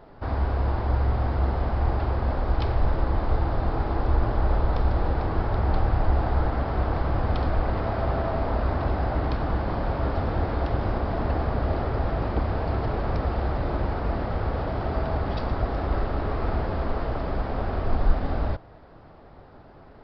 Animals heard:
Black-capped Chickadee